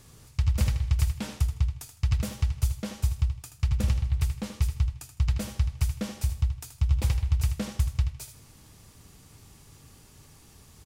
Drum pattern in the fashion of industrial metal